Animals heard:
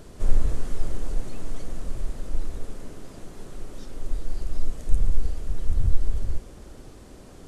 Hawaii Amakihi